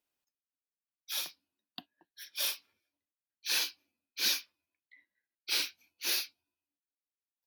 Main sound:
sniff